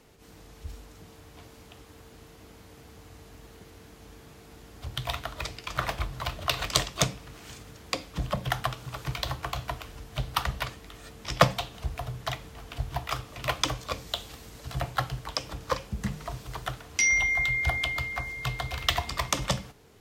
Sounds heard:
keyboard typing, phone ringing